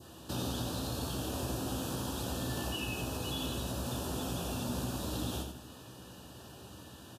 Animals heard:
Eastern Wood pewee, Hermit Thrush, Red-eyed Vireo